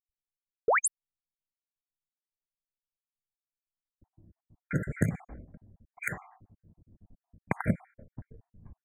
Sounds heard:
telephone, alarm